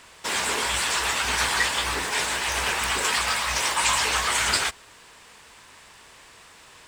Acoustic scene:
restroom